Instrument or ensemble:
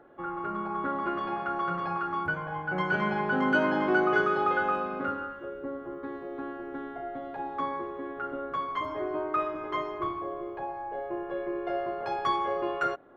solo piano